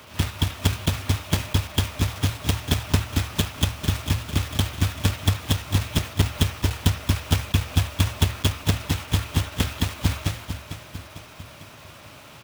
The sound of my 1970 Royal Enfield Bullet.
Motorcycle, Idling, Bike, Start, Bullet, Enfield, Royal, English, India, Vintage, Old